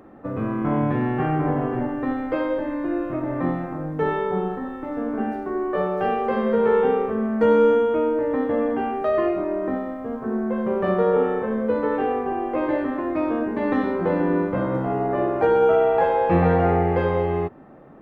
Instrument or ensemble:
solo piano